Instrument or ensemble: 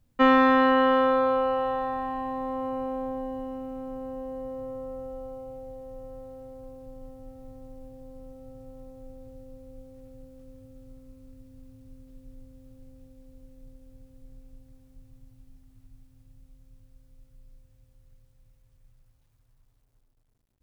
grand piano